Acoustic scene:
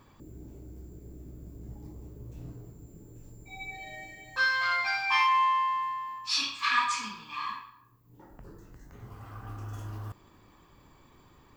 elevator